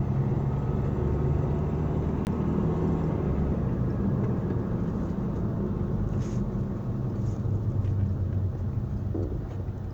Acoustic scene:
car